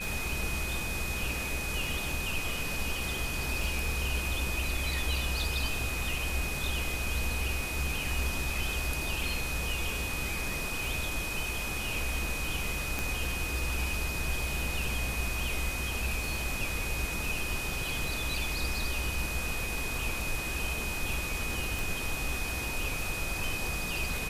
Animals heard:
American Robin, Dark-eyed Junco, Townsend's Solitaire, Yellow-rumped Warbler